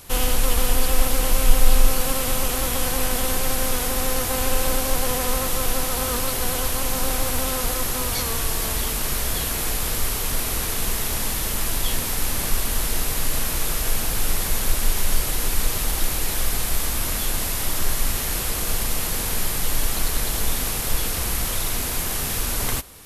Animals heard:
Eurasian Skylark, Hawaii Amakihi